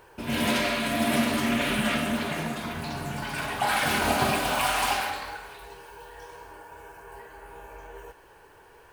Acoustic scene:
restroom